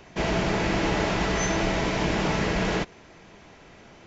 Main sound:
fan